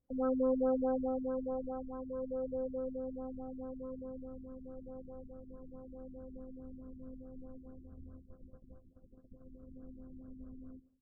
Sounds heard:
piano, keyboard (musical), musical instrument, music